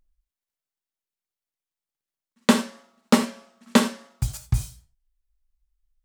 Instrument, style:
drum kit, funk